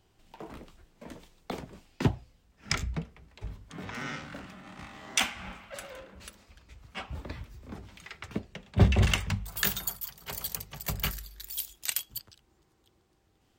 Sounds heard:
door open close, footsteps, keychain